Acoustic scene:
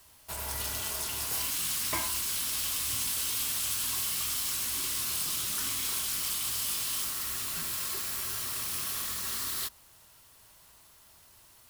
restroom